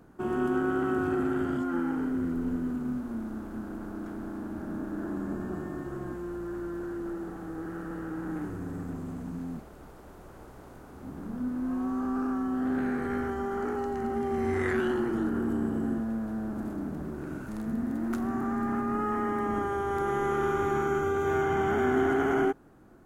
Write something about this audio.
Ilves murisee ja mouruaa / One or two lynxes growling
Pari ilvestä murisee ja mouruaa. Taustalla kaukaista liikennettä.
Paikka/Place: Suomi / Finland / Ähtäri
Aika/Date: 18.03.1993
Field-Recording, Suomi, Wildlife, Finnish-Broadcasting-Company, Finland, Yle, Wild-Animals, Yleisradio, Animals, Lynx, Soundfx, Tehosteet